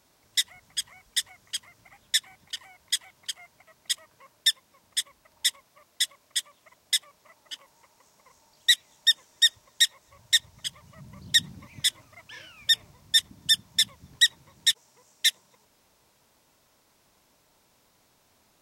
Prairie Dogs from Bad Lands-South Dakota
A field of Prairie Dogs chirping. Recorded in the Bad Lands of South Dakota.
chirps, ground-squirrel, prarie-dogs